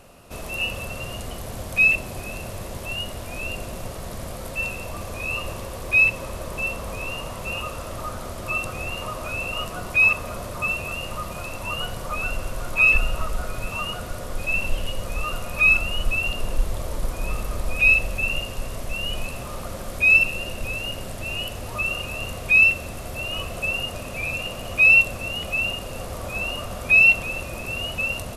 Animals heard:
Canada Goose